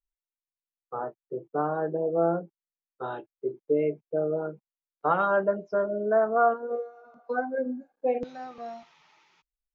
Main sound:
sigh